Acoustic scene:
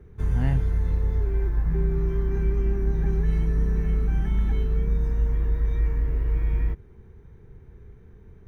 car